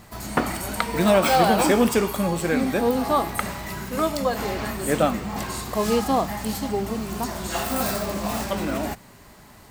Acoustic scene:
restaurant